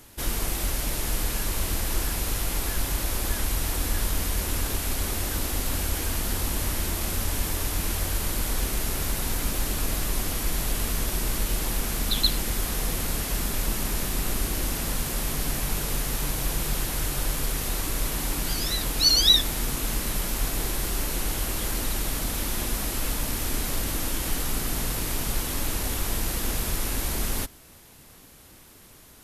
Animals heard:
Eurasian Skylark, Hawaii Amakihi